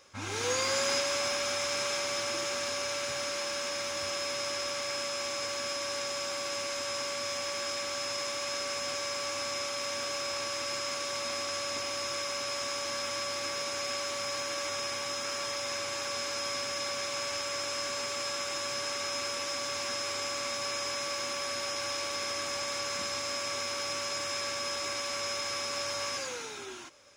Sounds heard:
vacuum cleaner